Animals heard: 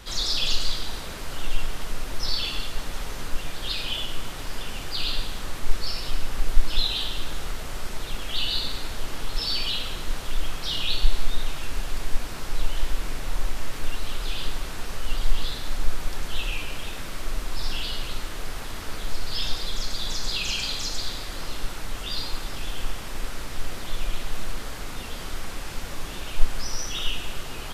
Ovenbird, Red-eyed Vireo